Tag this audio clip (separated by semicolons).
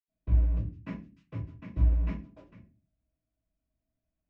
Beat; Idrum; Misc